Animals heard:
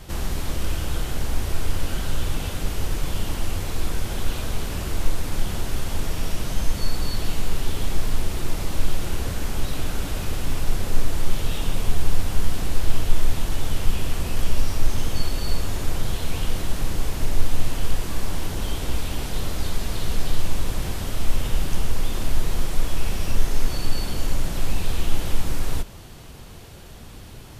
Black-throated Green Warbler, Ovenbird